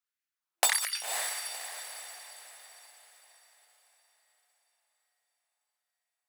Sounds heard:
shatter, glass